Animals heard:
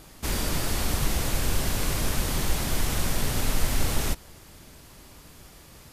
Black-throated Green Warbler